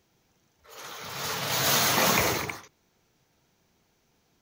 Lego Swish 01
Swishing my hand through lego on the floor